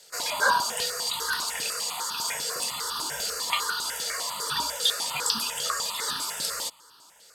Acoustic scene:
restroom